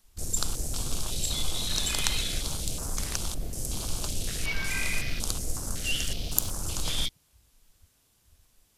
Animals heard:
Veery, Wood Thrush